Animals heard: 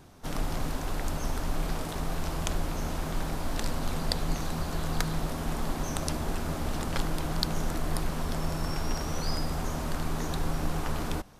Black-throated Green Warbler, Ovenbird, Red Squirrel